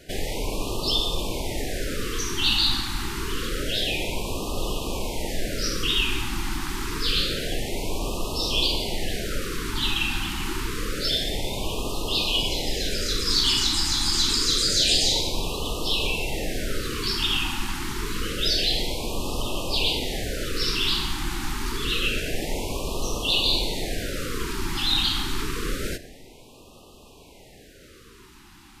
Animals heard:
Ovenbird, Red-eyed Vireo